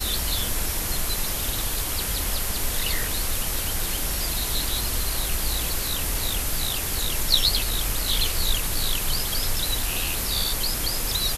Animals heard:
Eurasian Skylark, Hawaii Amakihi, Warbling White-eye